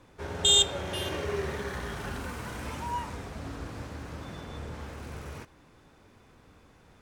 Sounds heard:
motor vehicle (road), vehicle